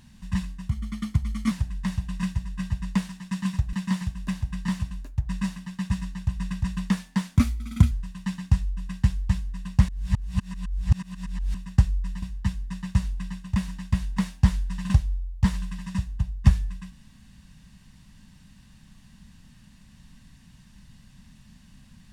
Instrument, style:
drum kit, jazz